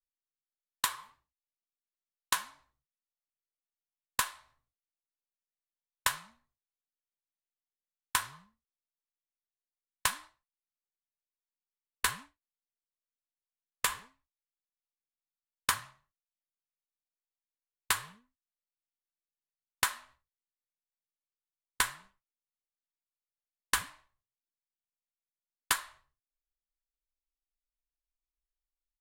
Magnet attracts coins
attracts, coins, impact, magnet, metal, metallic, tin